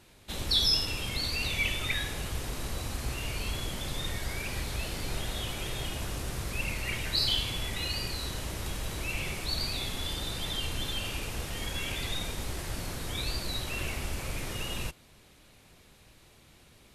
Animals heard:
Eastern Wood-Pewee, Gray Catbird, Veery